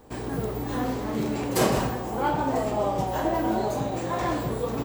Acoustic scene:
cafe